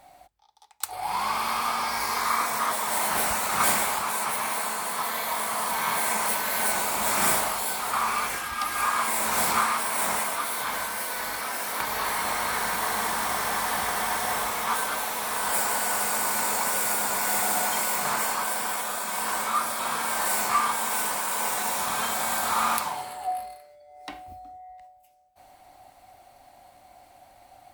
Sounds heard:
bell ringing, vacuum cleaner